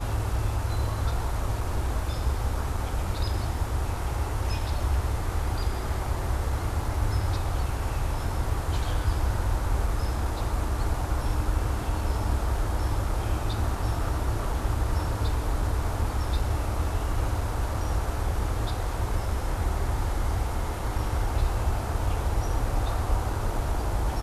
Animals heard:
Hairy Woodpecker, Red-winged Blackbird